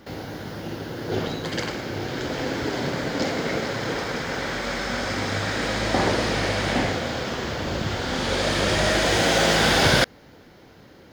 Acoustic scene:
residential area